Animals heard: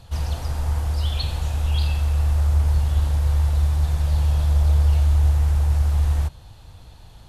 Ovenbird, Red-eyed Vireo